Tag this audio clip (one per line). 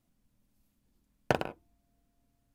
marker
wooden
desk